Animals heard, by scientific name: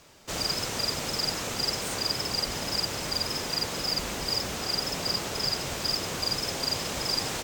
Gryllus pennsylvanicus